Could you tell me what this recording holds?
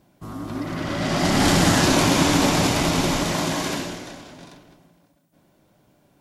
Séchoir mains Laura BEGUET M1 Scénar
This sound is the noise of an hand-drier, recorded in the university's bathroom, with just an effect of dissolve closure.
C'est un son continu complexe.
1)Masse:
Son seul complexe;
2)timbre harmonique:
Son terne, sourd.
3)Grain rugueux.
4)Allure:
Pas de vibrato.
5)Dynamique:
Attaque douce et graduelle.
6)Profil mélodique:
Variation serpentine.
hand-drier, hygiene, maintenance, Audacity